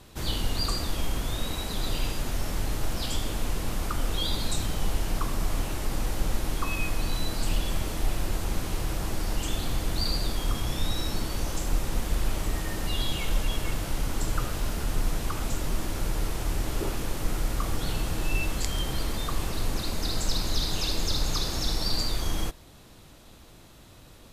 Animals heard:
Black-throated Green Warbler, Eastern Wood pewee, Hermit Thrush, Ovenbird, Red-eyed Vireo